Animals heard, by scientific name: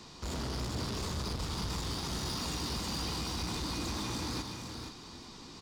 Cryptotympana holsti